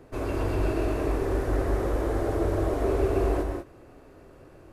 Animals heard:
American Robin